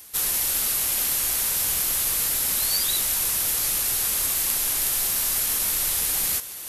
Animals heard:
Hawaii Amakihi